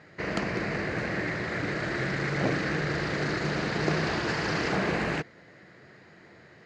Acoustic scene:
street